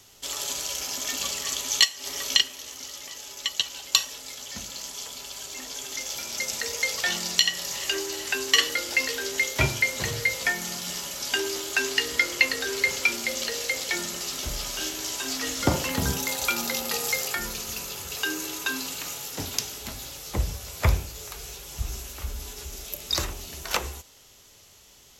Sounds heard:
cutlery dishes, phone ringing, running water